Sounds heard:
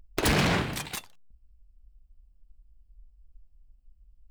gunshot and gunfire, explosion